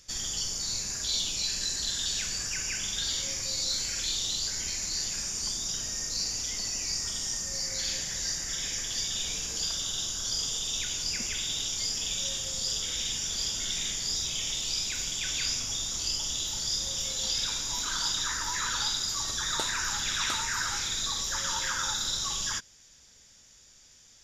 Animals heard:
Black-faced Antthrush, Buff-breasted Wren, Ruddy Quail-Dove, Thrush-like Wren, unidentified bird